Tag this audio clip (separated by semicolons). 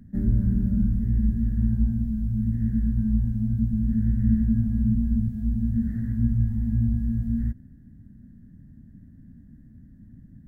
Experimental; Noise